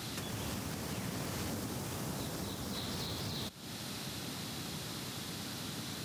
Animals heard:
Ovenbird